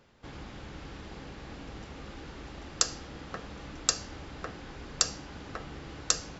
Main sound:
valve